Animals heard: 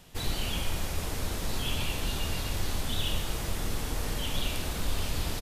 American Robin, Red-eyed Vireo